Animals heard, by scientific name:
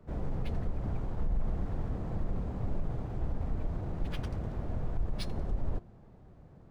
Caedicia simplex